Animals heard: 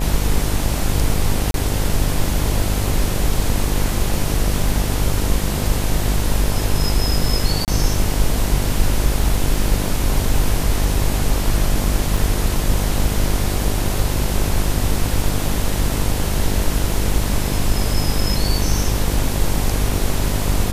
Black-throated Green Warbler